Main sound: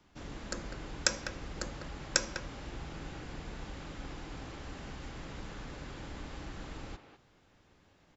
valve